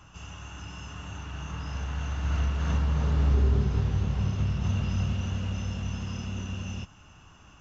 I got into a small crawl space under a concrete road, which seemed to be an old sewage tunnel, and recorded the sound of a car driving overtop of me. It's a gentle rise and fall of a car engine. You can hear me let out my breath as the car drives away.